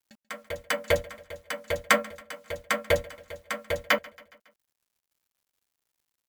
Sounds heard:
clock, mechanisms